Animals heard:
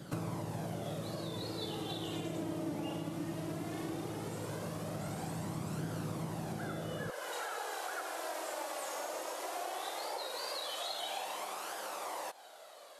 American Crow, Veery, Wood Thrush